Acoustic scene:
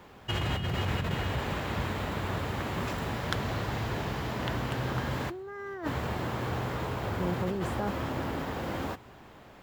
residential area